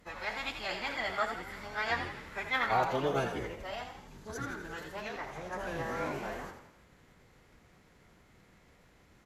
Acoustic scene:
crowded indoor